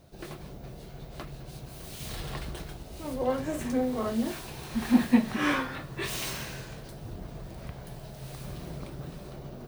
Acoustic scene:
elevator